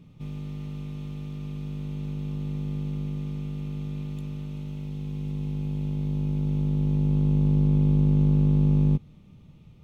Recorded with Zoom H4. Made with an electric guitar and an amplifier.